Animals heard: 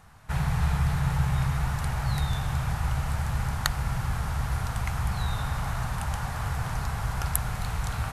Red-winged Blackbird